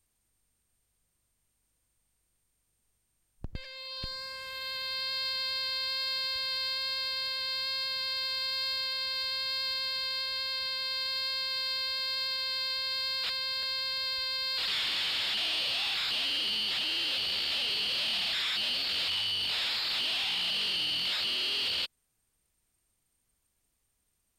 Part of a Commodore 64 cassette played on a deck and recorded through the line-in. Contents unknown.